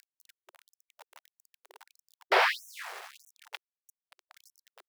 Bomb kl
A loud explosion. made by popping a little trick noisemaker by the mic and slowing it down
bang, bomb, boom, explosion, loud